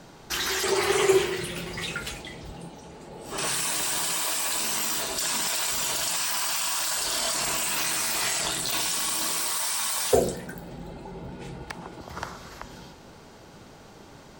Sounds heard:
running water, toilet flushing